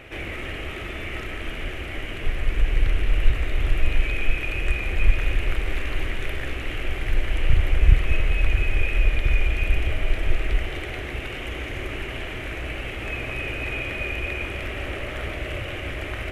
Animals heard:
Tufted Titmouse